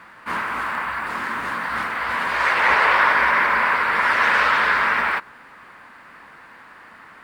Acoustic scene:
street